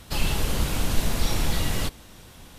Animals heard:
Ovenbird, Red-eyed Vireo